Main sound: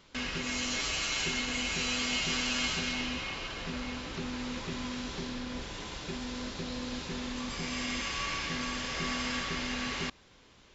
slide rail